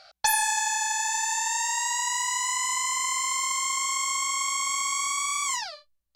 ray gun sound created for science fiction film. created with a minimoog.